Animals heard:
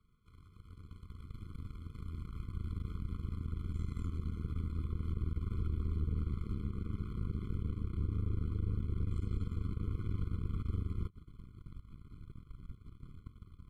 Gray Catbird